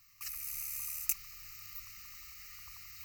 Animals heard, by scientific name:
Acrometopa servillea